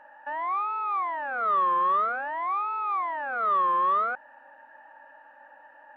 typical up 'n down